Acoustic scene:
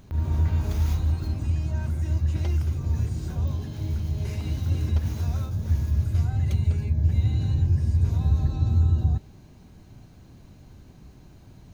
car